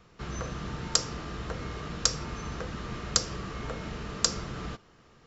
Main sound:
valve